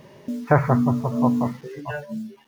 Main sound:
laughter